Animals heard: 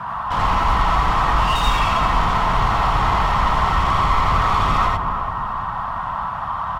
Black-and-white Warbler, Wood Thrush